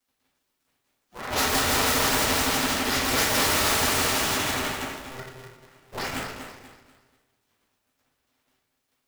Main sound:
laughter